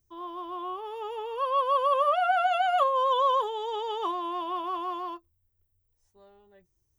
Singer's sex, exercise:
female, arpeggios